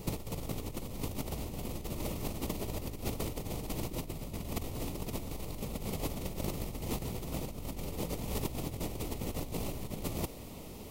A mix of one of my rain field recordings and some white noise.